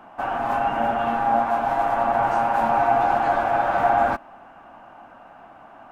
LAYERS 002 - Granular Hastings is an extensive multisample package containing 73 samples covering C0 till C6. The key name is included in the sample name. The sound of Granular Hastings is all in the name: an alien outer space soundscape mixed with granular hastings. It was created using Kontakt 3 within Cubase and a lot of convolution.